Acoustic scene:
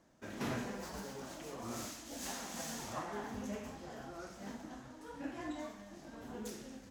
crowded indoor